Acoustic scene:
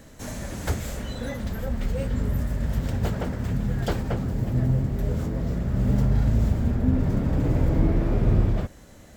bus